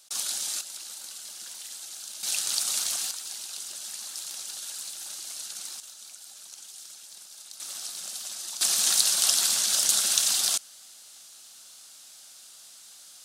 Small stream, fast rippling water in the woods summertime